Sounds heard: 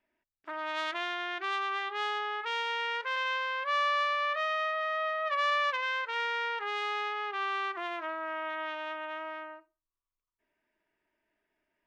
trumpet, brass instrument, musical instrument, music